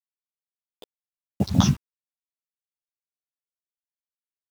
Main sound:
sneeze